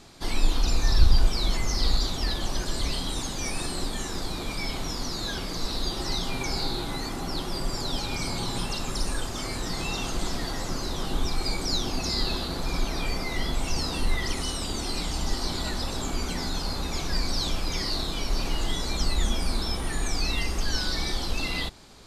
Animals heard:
Rufous-collared Sparrow, Yellow-backed Oriole